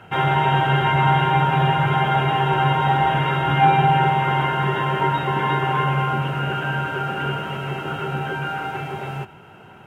With midi instruments i Logic Pro I created some samples. Bits of sounds and small melodies. Mostly piano and bass. I run some sounds trough Scream Tracker 3 and made more melodi sounds. The samples i got from this was in the end processed in Sound Hack using convelution blending to files together.